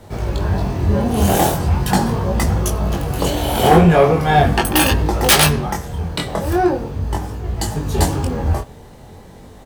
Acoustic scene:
restaurant